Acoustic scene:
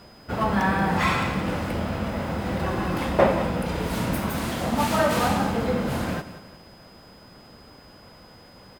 restaurant